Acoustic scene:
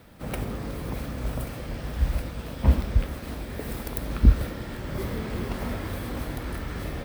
residential area